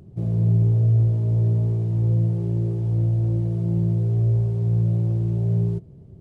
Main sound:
ship or boat